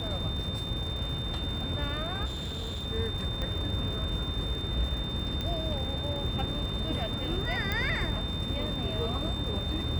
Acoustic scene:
residential area